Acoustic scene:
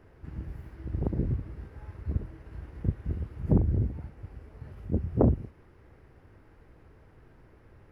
street